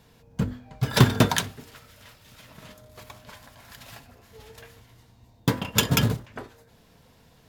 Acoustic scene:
kitchen